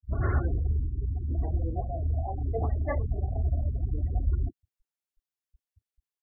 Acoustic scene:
bus